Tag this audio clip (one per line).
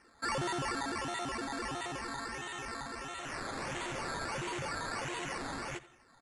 unpleasant
high
horror
sharp
nasty
tone
eerie
creepy